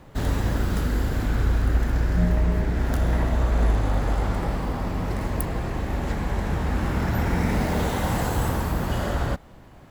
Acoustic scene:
street